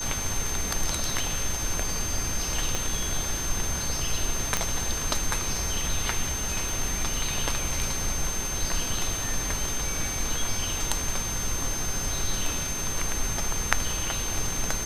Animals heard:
Black-throated Green Warbler, Hermit Thrush, Red-eyed Vireo